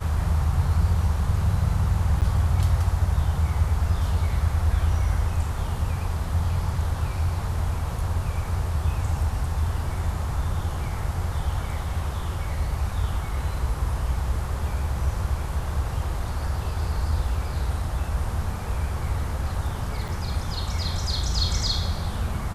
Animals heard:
American Robin, Northern Cardinal, Ovenbird, Red-winged Blackbird